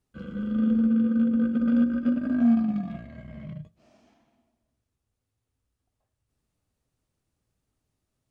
Loud cry of a dragon or monster